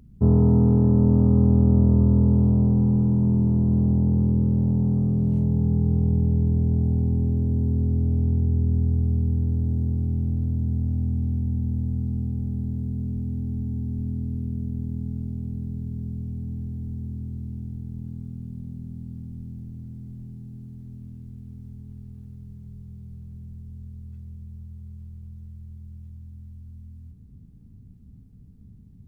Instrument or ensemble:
grand piano